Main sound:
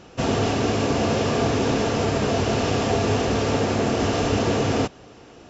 fan